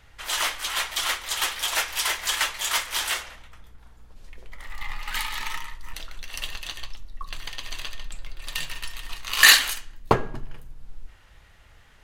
martini shake pour
Cocktail shaker with ice sounds, opened, poured and set on countertop recorded with a Sterling Audio ST51 condenser mic